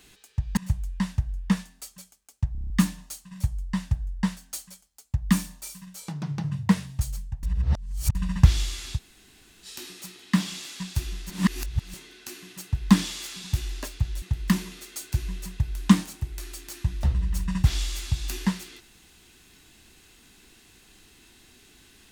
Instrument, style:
drum kit, funk